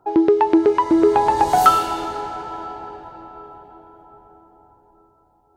Corporate Rise-and-Hit 05
Corporate Rise-and-Hit logo sound.
corporate, logo, rise-and-hit